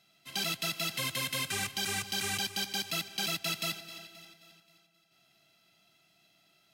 Riff 8 170BPM
Oldskool style hardcore synth riff loop for use in hardcore dance music.
170bpm, 90s, bouncy, happy-hardcore, riff, synth